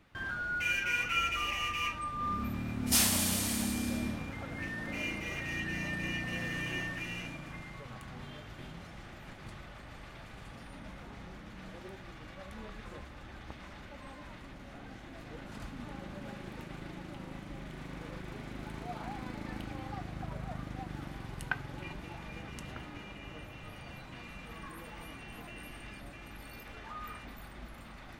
Sounds of Labrang town in China (cars, vehicles)
china, chinese, field-recording, labrang, people, street, town, traffic, vehicle